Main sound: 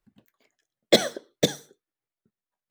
cough